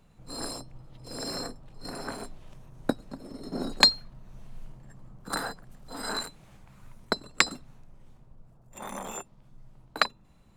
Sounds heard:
chink and clink, glass